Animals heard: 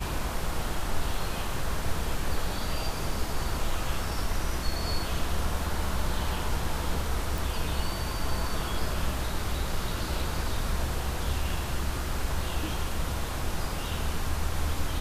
Black-throated Green Warbler, Broad-winged Hawk, Ovenbird, Red-eyed Vireo